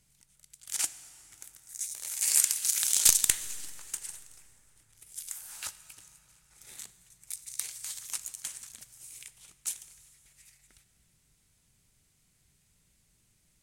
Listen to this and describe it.
Peling Onions
Primo, vegetables, LM49990, chef, EM172